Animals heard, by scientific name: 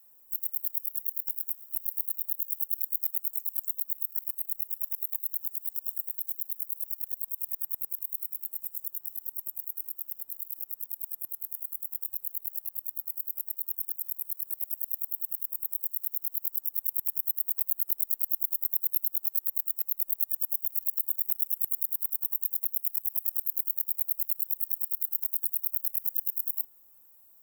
Decticus verrucivorus